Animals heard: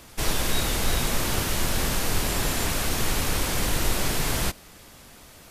Golden-crowned Kinglet, Mountain Chickadee